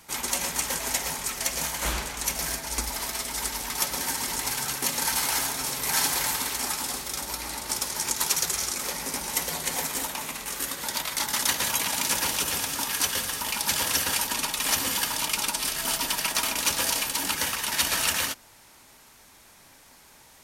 iPhone recording of coins deposited in German bank machine.